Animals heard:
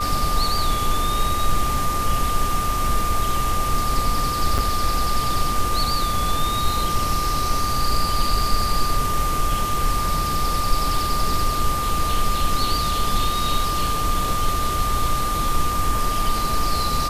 Black-throated Blue Warbler, Dark-eyed Junco, Eastern Wood pewee, Ovenbird